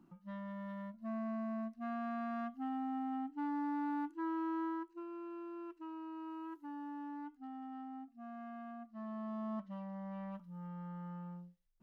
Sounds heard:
wind instrument and woodwind instrument, musical instrument, music